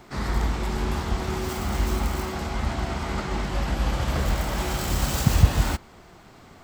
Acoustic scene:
residential area